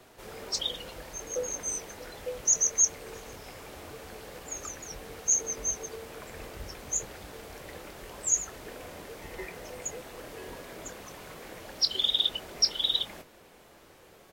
Herrerillo capuchino :: Crested tit
Paisaje sonoro del atardecer. Sonido de la garganta cercana, en primer plano canta un Herrerillo capuchino.
Soundscape sunset. Sound from a near gorge, in the foreground a singing Crested tit.
Grabado/recorded 20/07/14
ZOOM H2 + SENNHEISER MKE 400
birds, brook, crested-tit, herrerillo-capuchino, La-Adrada, mountain, naturaleza, nature, pajaros, Spain, water-stream